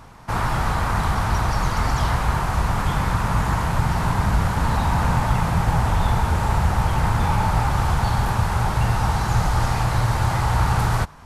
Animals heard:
Chestnut-sided Warbler, Gray Catbird